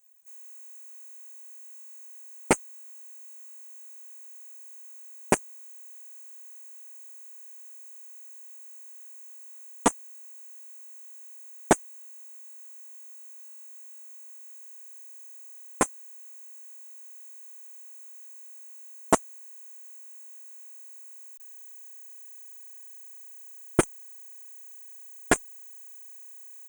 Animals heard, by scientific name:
Leptophyes punctatissima